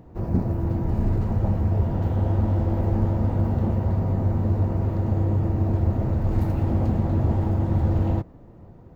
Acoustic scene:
bus